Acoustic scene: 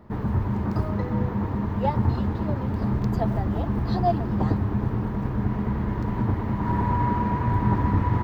car